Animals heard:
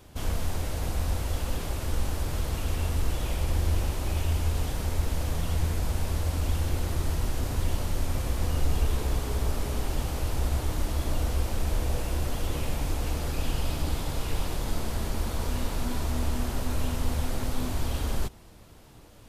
Pine Warbler